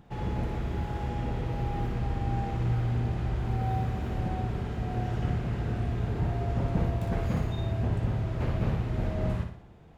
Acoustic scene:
subway